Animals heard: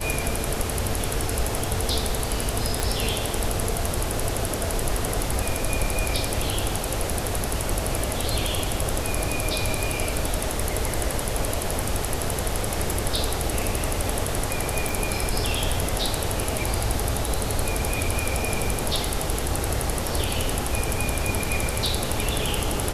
Red-eyed Vireo, Scarlet Tanager, Tufted Titmouse